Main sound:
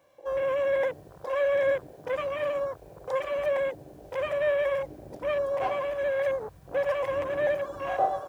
mosquito